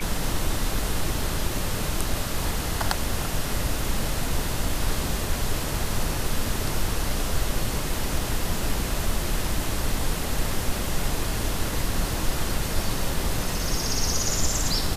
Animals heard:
Northern Parula